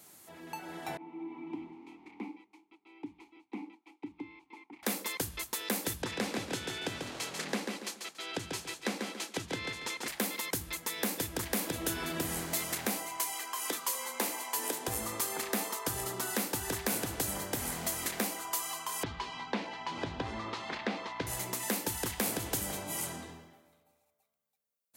Organ type HipHop beat
Short hip hop track with some orchestral elements
beat, drums, groovy, hip-hop, loop, music, oldschool, orchestral, piano, rubbish